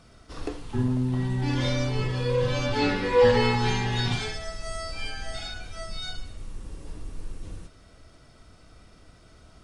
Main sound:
violin